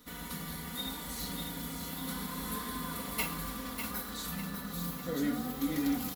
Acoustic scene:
cafe